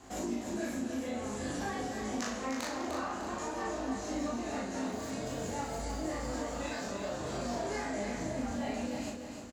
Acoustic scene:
crowded indoor